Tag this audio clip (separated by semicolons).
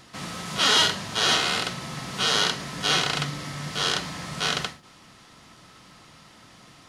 chair; squeek; crack; rocking